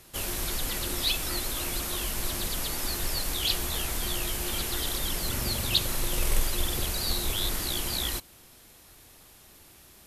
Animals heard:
Eurasian Skylark, House Finch